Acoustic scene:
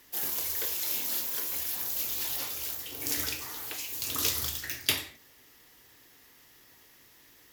restroom